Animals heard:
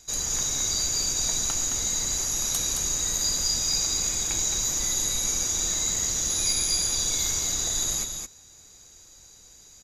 Hauxwell's Thrush